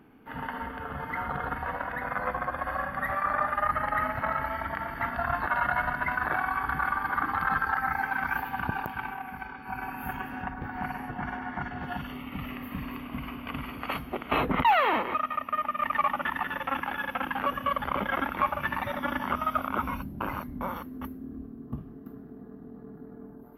1907 creepy phonograph music
It's an old 1907 phonograph playing classical music
creepy, eerie, old, phonograph, record, spooky